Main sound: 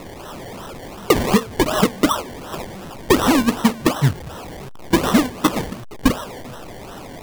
cough